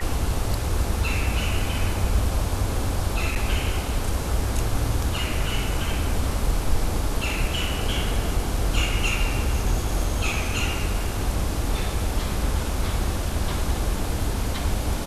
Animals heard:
Red-bellied Woodpecker